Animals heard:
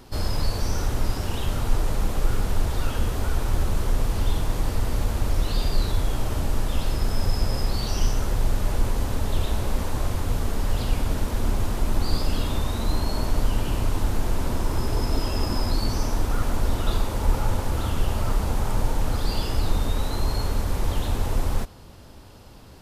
Black-throated Green Warbler, Eastern Wood pewee, Red-eyed Vireo